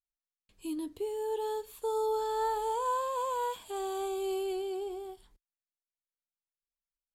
female singing "in a beautiful way"
Dry clip of me singing "in a beautiful way". Reverb and chorus removed.
Recorded using Ardour with the UA4FX interface and the the t.bone sct 2000 mic.
You are welcome to use them in any project (music, video, art, etc.). If you would like me to hear it as well, send me a link in a PM.
More clips from this song coming soon.